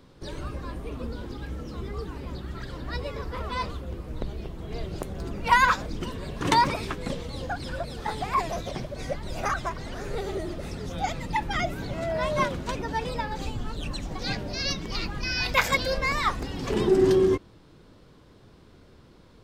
city park Tel Aviv
city park with playground in Tel Aviv Israel
PARK, Playground